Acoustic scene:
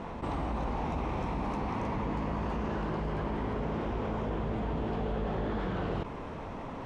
street